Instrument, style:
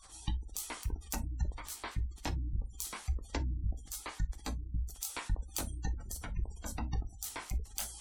drum kit, afrocuban